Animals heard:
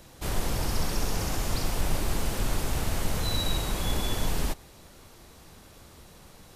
Black-capped Chickadee, Northern Parula